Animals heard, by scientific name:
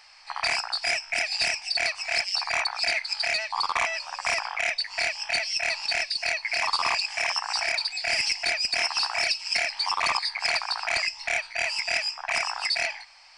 Boana raniceps, Dendropsophus minutus, Dendropsophus nanus, Phyllomedusa sauvagii, Scinax fuscovarius